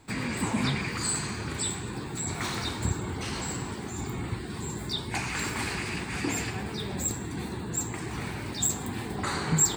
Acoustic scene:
park